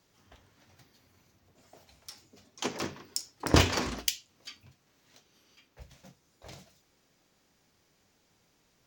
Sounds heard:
footsteps, window open close